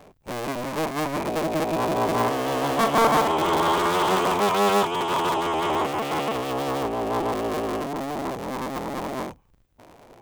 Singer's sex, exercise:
male, scales